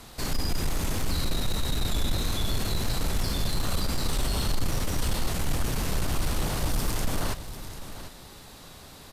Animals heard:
Winter Wren